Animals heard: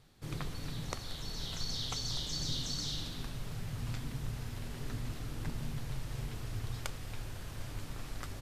Ovenbird